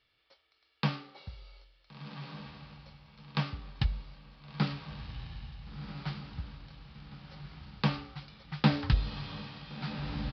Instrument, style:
drum kit, rock